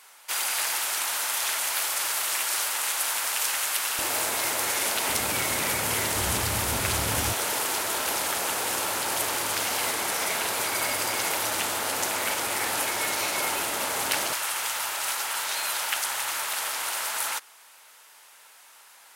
Rainy forest ambience sound
1 rain line + 4 forest sound line
rain recorded by Blue spark mic and Zoom sound card
plugin (reverb, saturn, EQ)